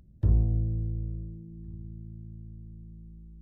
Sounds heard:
bowed string instrument, musical instrument, music